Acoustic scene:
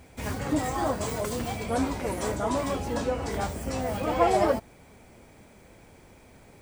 crowded indoor